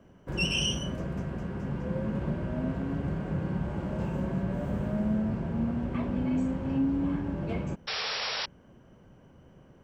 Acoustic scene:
subway